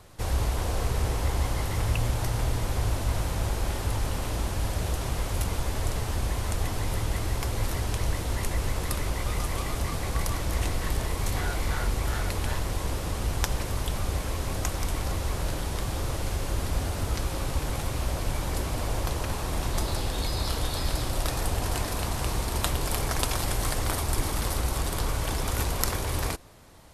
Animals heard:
Blue Jay, Common Yellowthroat